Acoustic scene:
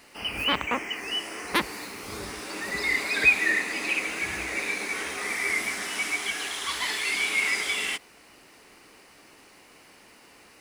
park